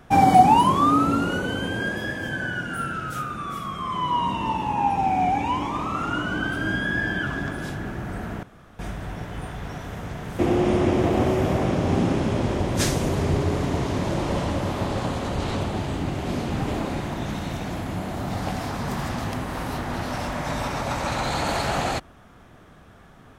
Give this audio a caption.
Fire Truck Passing
This is another stereo recording of an emergency vehicle passing. This time it's a fire truck. Enjoy and download.